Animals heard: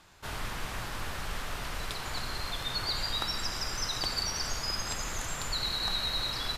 Winter Wren